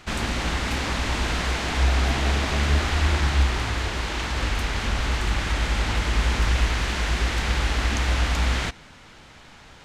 Rain falling on road with moderate traffic
Heavy rain outside falling onto a small road with light traffic.